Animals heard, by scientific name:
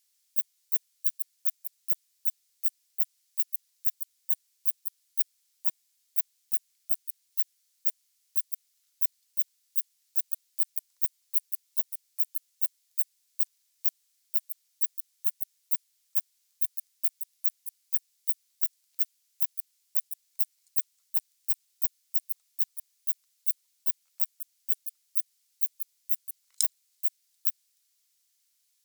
Phaneroptera falcata